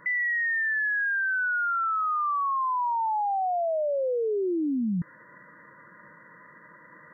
Cartoon Falling....falling
A cartoon slide whistle created from a sine wave in Audacity.
slide, falling, toon, spring, boing, sproing, slide-whistle, fall, cartoon, whistle